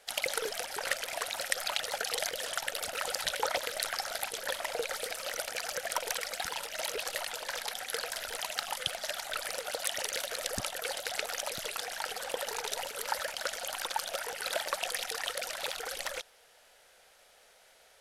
water trickle 1
A small stream in the forest pouring over some rocks with an interesting sound. Loops quite seamlessly.Recorded with Zoom H4 on-board mics.
environmental-sounds-research, stream, field-recording, water, flow, trickle, river